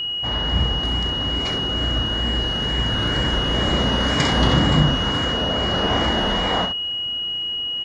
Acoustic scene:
street